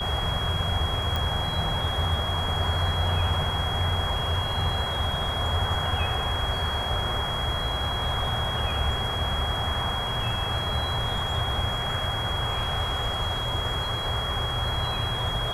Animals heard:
Baltimore Oriole, Black-capped Chickadee